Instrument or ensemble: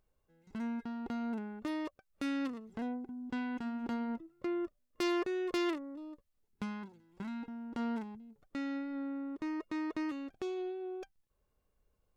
acoustic guitar